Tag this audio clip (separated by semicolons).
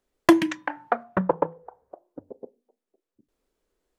loop; 120-bpm; rhythmic; delay; metallic; percussion-loop; percussion; rhythm